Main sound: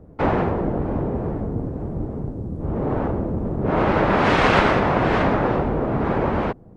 wind